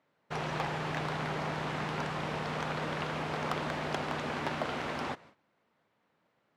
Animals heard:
Winter Wren